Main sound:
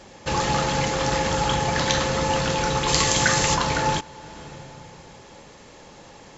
pump